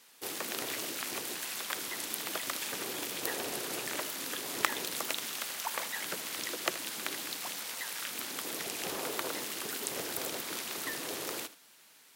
Rainy day in the marshes of Donana, S Spain. Distant bird calls, raindrops on the windscreen over the mics, and wind rumble. Sennheiser MKH60 + MKH30 into Shure FP24 preamp and Olympus LS10 recorder. Decoded to Mid Side stereo with free Voxengo VST plugin